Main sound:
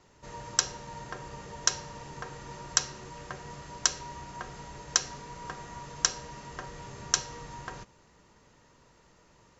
valve